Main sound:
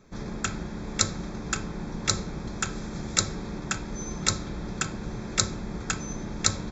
valve